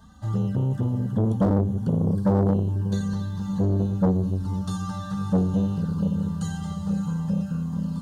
sad melody (guitar)
guitar, melody, sad, sadness